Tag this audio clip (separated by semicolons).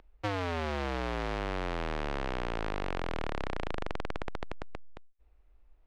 low; beep